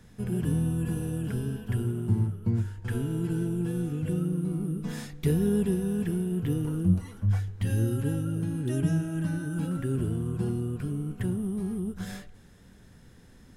The Doo Doo Song
A silly piece of music. No vocals, just "doo doo". No, not that kind of doo doo...